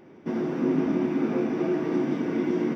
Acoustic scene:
subway